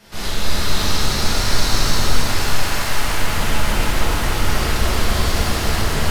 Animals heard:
Ovenbird, Pine Warbler